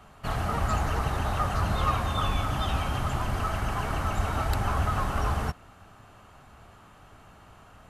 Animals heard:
Black-capped Chickadee, Canada Goose, Northern Flicker, Song Sparrow